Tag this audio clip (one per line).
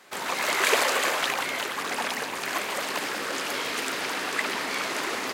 beach
environmental-sounds-research
field-recording
gentle
gulls
lapping
ocean
sea-birds
seagull
sea-gulls
shore
stereo
water
waves
wet